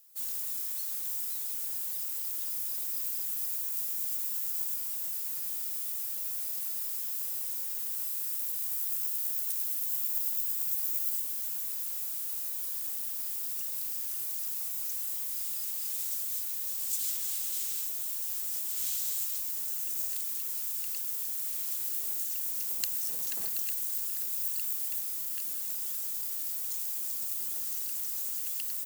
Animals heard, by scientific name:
Chorthippus bornhalmi